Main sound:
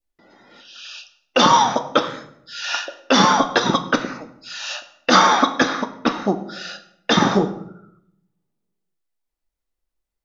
cough